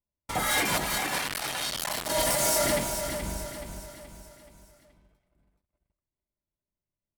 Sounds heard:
dishes and pots and pans, domestic sounds and home sounds